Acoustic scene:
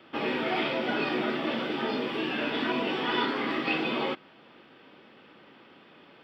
park